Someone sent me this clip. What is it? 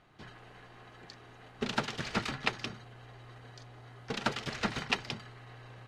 slide mounting machine
An operator runs a machine that first cuts a strip of film and then closes the slide frame around the film and spits it out. As the recording goes on the operator is able to go faster.
whirr, bluemoon, sample, machine, photography, camera, shutter, click, foley, historic, raw, sound-museum